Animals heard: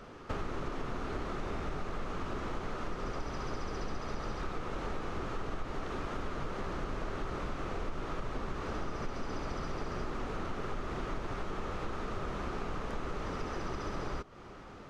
Dark-eyed Junco, Hermit Thrush